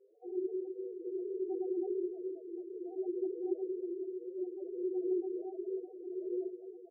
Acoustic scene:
subway